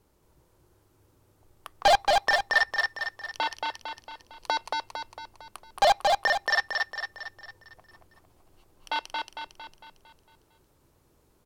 Recording of buttons of a Motorola 2-way radio with a low battery being pushed obnoxiously.
Recorded with a cheap condenser microphone into a DELL notebook with an external soundcard.